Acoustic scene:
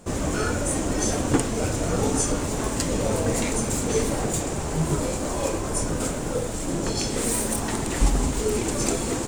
crowded indoor